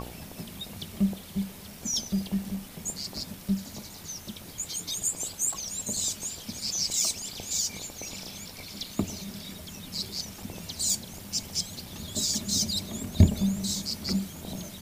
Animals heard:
Red-cheeked Cordonbleu, Tawny-flanked Prinia